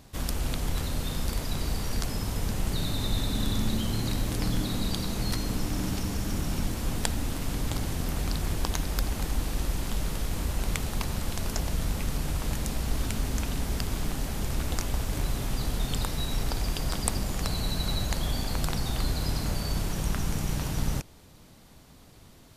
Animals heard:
Winter Wren